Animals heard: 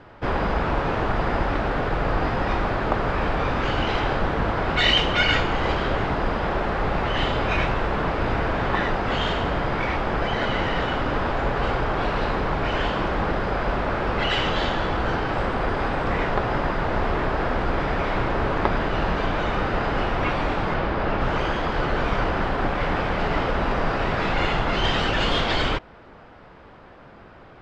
Crimson-fronted Parakeet